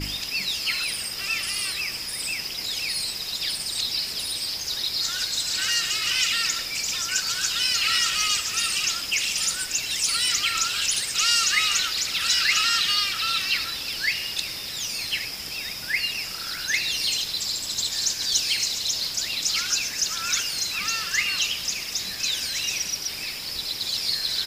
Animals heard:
Hadada Ibis, Slate-colored Boubou